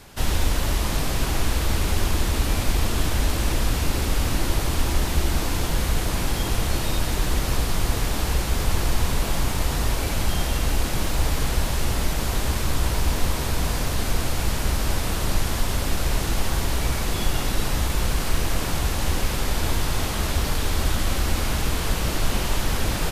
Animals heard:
Hermit Thrush